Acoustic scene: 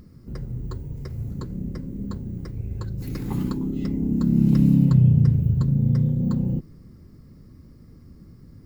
car